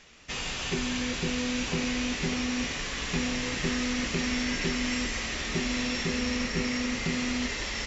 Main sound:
slide rail